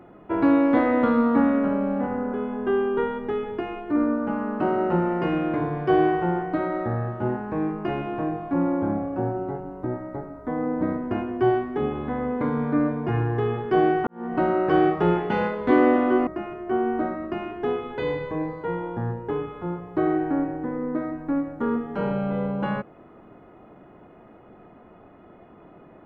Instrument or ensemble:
solo piano